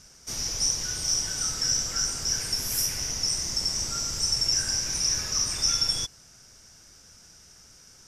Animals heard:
Amazonian Grosbeak, Buff-breasted Wren, Solitary Black Cacique, White-throated Toucan